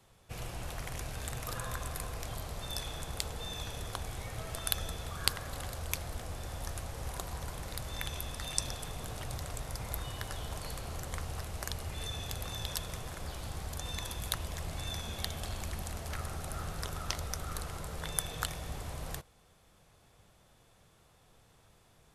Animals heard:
Blue Jay, Blue-headed Vireo, Canada Goose, Red-bellied Woodpecker